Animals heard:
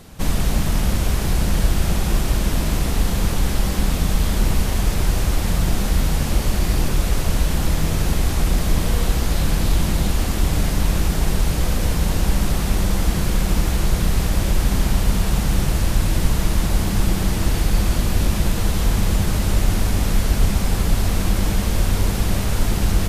Ovenbird